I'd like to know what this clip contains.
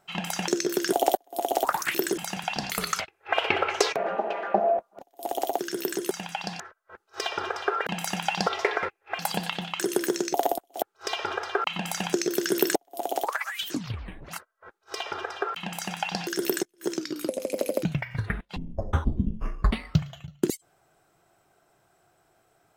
Perc 01 Resamp 124bpm
I created these glitchy percussive noises for a tune I was working on. It was created using Ableton Live.
glitch, manipulation, re-pitch, fx, percussion